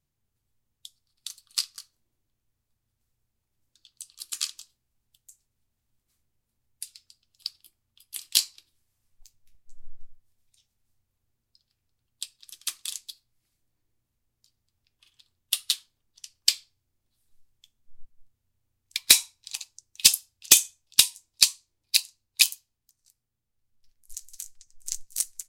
Various S&W Model 39 handling sounds
Various handgun handling sounds recorded with a TASCAM DR-07 MkII, inside of a small bathroom. You can hear the natural reverb.
An out of town friend came in for a business meeting, brought his S&W; Model 39 handgun. As you can tell, I can't answer further questions about it since it's not mine. I grabbed some quick sounds of it though
I can guess some sounds though
0:00 - Holster sounds, drawing, and holstering
0:21 - Hammer cocking? Decocking
0:34 - Pulling the slide?
0:39 - Safety?
0:41 - Inserting ammo into the magazine
1:09 - Removing ammo from magazine, followed by ammo jingle
39, Smith, Smith-and-Wesson